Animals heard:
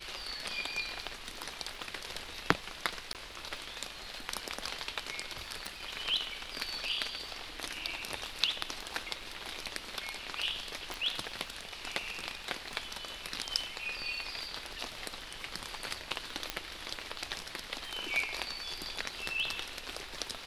Iiwi, Omao